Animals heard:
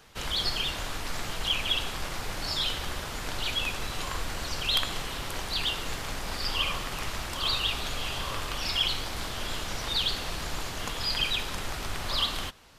Blackburnian Warbler, Common Raven, Red-eyed Vireo